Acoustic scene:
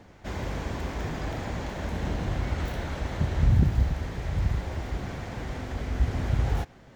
street